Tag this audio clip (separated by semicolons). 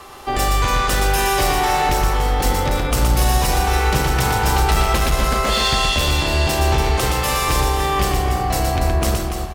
118; BPM; Bass; Drums; G-Major; Loop; Music; Synth